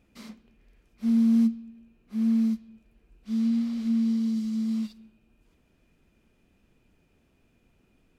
Blowing in water Bottle Manipulation
Blowing into the top of a plastic water bottle. This is the manipulated file.